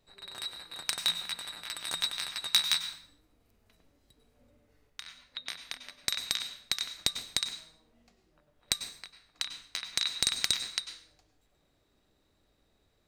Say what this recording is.
Glass bottles dinging and then getting put back in their plastic box.
Recorded with Zoom H2. Edited with Audacity.
clang, cling, bottles, ting